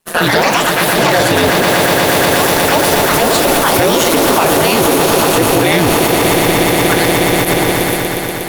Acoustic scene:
crowded indoor